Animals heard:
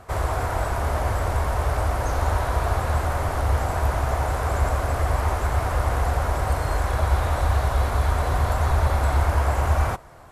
Black-capped Chickadee